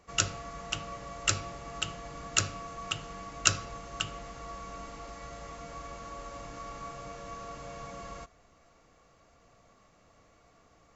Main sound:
valve